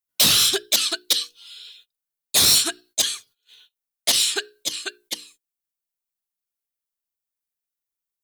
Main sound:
cough